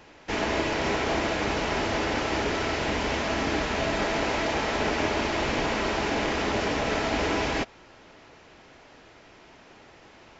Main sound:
fan